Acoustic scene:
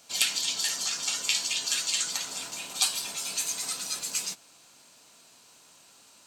restroom